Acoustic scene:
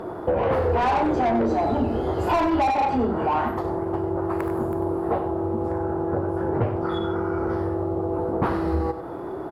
bus